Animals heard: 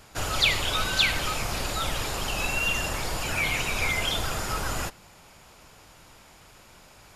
Black-backed Puffback